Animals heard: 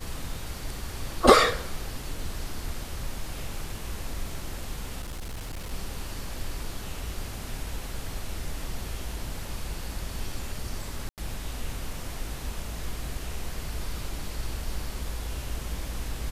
Blackburnian Warbler, Dark-eyed Junco